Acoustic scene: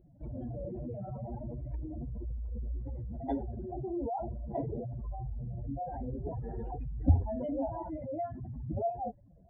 cafe